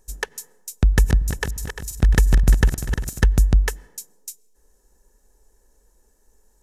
100bpm 2 measures 5
A 100 BPM, 2 measure electronic drum beat done with the Native Instruments Battery plugin
drumbeat, BPM, electronic, 100